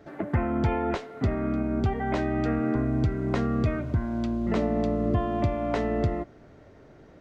Summer Sound (fixed track 57)
Track: 57/100
Genre: Lo-Fi
Fixed track, too much bass from previous.
backgroun-music, bass, lo-fi, synth